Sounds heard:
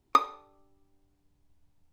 bowed string instrument, musical instrument, music